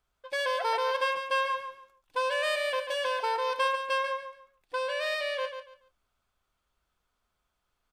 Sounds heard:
wind instrument and woodwind instrument, musical instrument, music